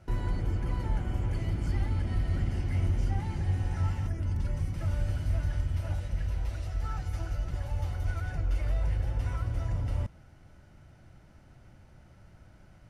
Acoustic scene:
car